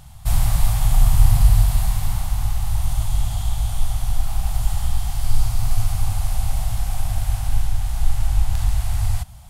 Calm Ocean Breeze Simulation, created using the Zoom H1. Sound was created using water faucet, and carpet to catch ambient close sounds to create this effect. Added Pop Compression Filter and Verb. A little credit wouldn't hurt. Thank you and stay tuned for more improved sound effects.
beach, Highway, Malibu, Monica, ocean, Pacific, PCH, Rocks, Santa, seaside, shore, Splash, Wake, water, wave, waves